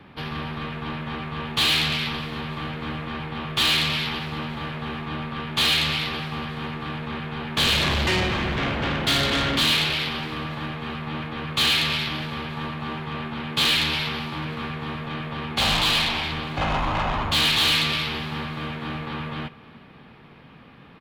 Short electronic percussive piece with tension. Percussion concept recorded on a Roland MC-50 sequencer played through a Korg NX5R sound module. Recorded at 12:30 AM EST
anxiety, electronic, midi, percussion, tension